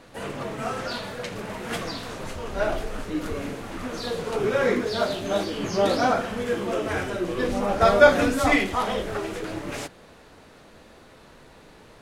market ext covered meat butchers voices arabic birds Casablanca, Morocco MS
arabic, market